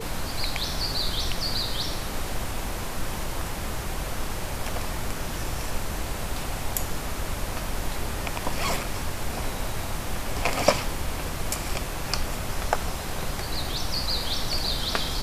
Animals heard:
Common Yellowthroat